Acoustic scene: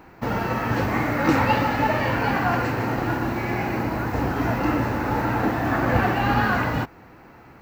park